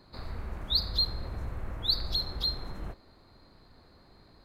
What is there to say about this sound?
Crazy Loud bird, next to the Highway Peripherique in Paris France
n.b. this is a BINAURAL recording with my OKM soundman microphones placed inside my ears, so for headphone use only (for best results)